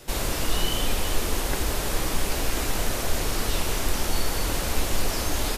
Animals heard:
Black-throated Green Warbler